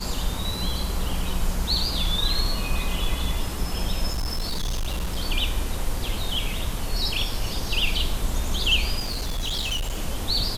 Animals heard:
Black-capped Chickadee, Black-throated Green Warbler, Blackburnian Warbler, Eastern Wood pewee, Hermit Thrush, Red-eyed Vireo